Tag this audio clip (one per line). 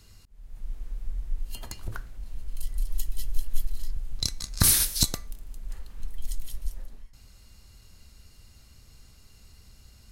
aerosol
pshh
spray